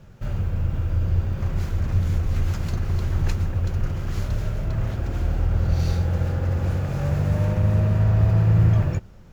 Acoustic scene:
car